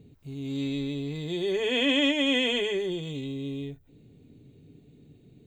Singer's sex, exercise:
male, scales